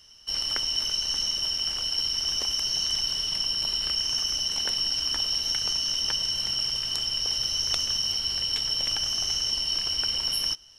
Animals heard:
White-eared Ground-Sparrow